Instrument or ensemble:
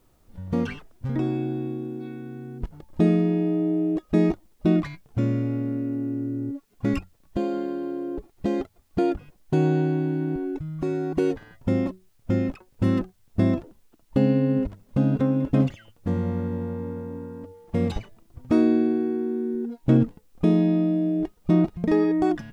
acoustic guitar